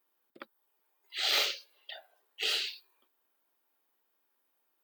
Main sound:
sniff